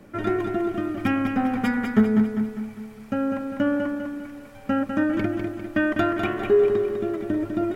impro indian echo
Impro guitar Indian style with some echo sounds like sitar :)